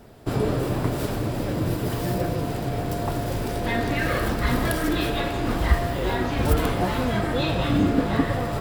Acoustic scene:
subway station